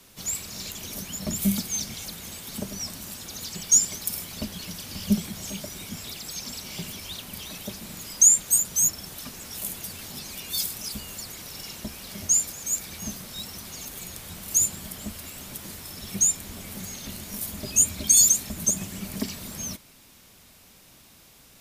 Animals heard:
Gray-backed Camaroptera, Red-cheeked Cordonbleu